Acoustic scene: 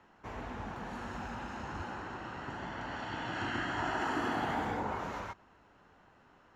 street